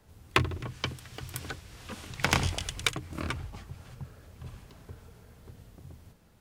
chair sitting 3
By request.
Foley sounds of person sitting in a wooden and canvas folding chair. 3 of 8. You may catch some clothing noises if you boost the levels.
AKG condenser microphone M-Audio Delta AP
chair, creek, foley, wood